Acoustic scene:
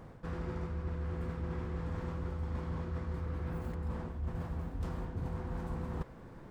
bus